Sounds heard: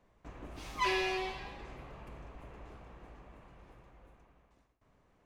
truck, motor vehicle (road), vehicle